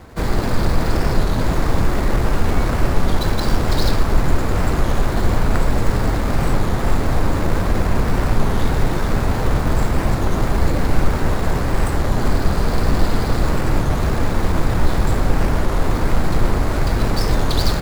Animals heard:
Black-capped Chickadee, Golden-crowned Kinglet, Hermit Thrush, Magnolia Warbler, Pine Warbler, Red-breasted Nuthatch, Red-eyed Vireo